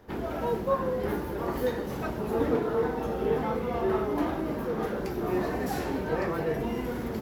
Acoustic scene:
crowded indoor